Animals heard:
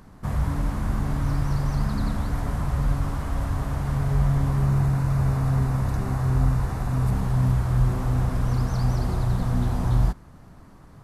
Yellow Warbler